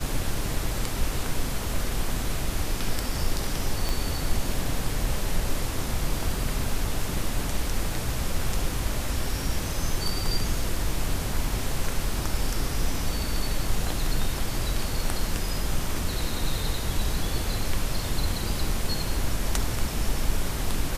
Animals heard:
Black-throated Green Warbler, Winter Wren